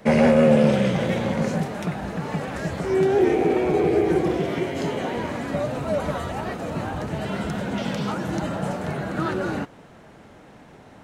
Niger, tori, kamelit / Niger, Tuareg market, people, camels, bells, buzz
Tuaregitori, ihmisiä, vilkasta sorinaa kauempana, kamelit mörisevät välillä lähelläkin, kellot kilisevät.
Paikka/Place: Niger/Kyapda
Aika/Date: 03.12.1989
People, Ihmiset, Finnish-Broadcasting-Company, Field-Rrecording, Animals, Yle, Africa, Afrikka